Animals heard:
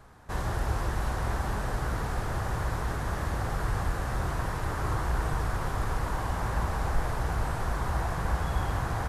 Blue Jay